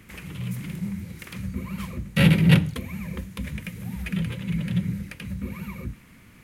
industrial 3d cutter acoustic
motor servo 3d printer 3d cutter industrial robot machine mechanical robotic factory acoustic
Recording of various movements with of 3d cutter with hand held recorder.
factory, industrial, printer, mechanical, motor, robot, cutter, machine